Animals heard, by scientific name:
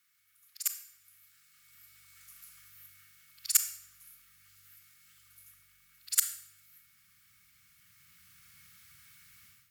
Parasteropleurus perezii